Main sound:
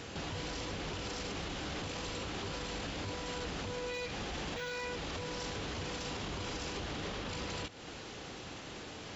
slide rail